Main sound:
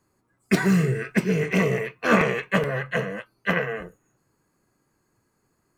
throat clearing